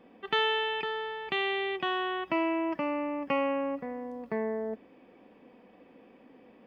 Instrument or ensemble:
electric guitar